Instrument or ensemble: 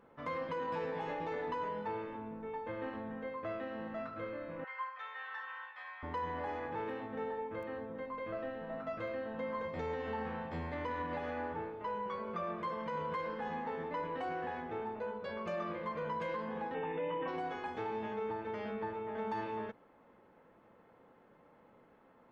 solo piano